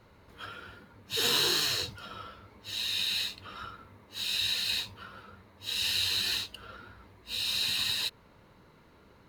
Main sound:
sigh